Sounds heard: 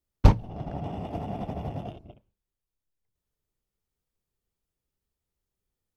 fire